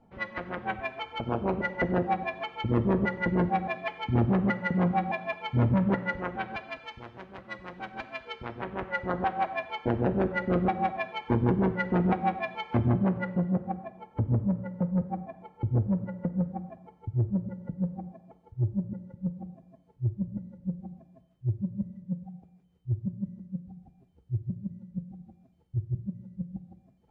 I don't remember how I set it up but it was wierd. Two VCOs and a moog filter clone being sequenced while the filter was modulated by a LFO and AR env. generator. I triggered the AR with a gate sync x2 ..or something.
vclfo, analog, sequencer, vco, vcar, synthesizer, vcf, modular